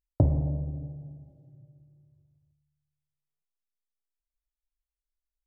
11 virus METALTANK
Exotic Electronic Percussion 5
electronic, exotic, percussion